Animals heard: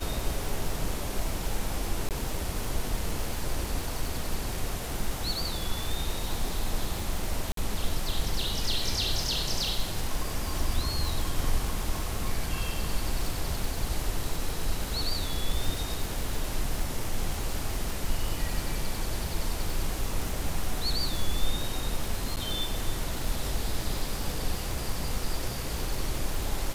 Dark-eyed Junco, Eastern Wood pewee, Ovenbird, Wood Thrush